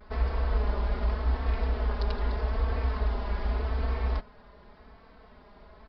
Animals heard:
Mallard